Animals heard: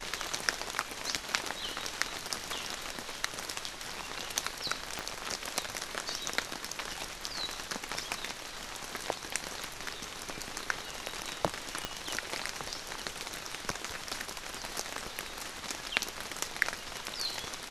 Hawaii Amakihi, Warbling White-eye